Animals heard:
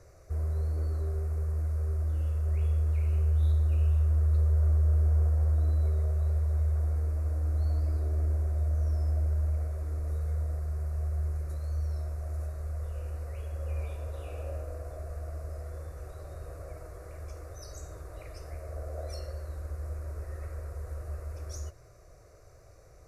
Eastern Wood-Pewee, Gray Catbird, Red-winged Blackbird, Scarlet Tanager